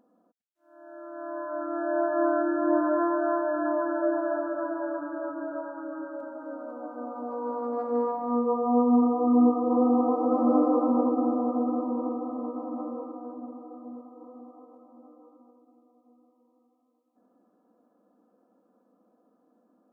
voices ew54b
Strange discordant voices. Part of my Atmospheres and Soundscapes 2 pack which consists of sounds designed for use in music projects or as backgrounds intros and soundscapes for film and games.
ambience, music, cinematic, atmosphere, electronic, voice, strange, processed, dark